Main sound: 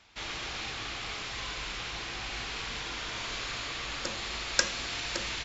valve